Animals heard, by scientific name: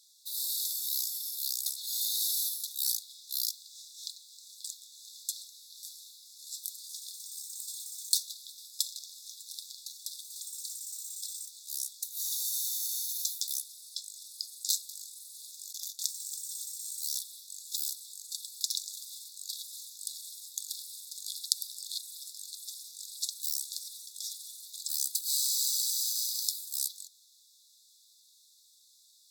Arcyptera fusca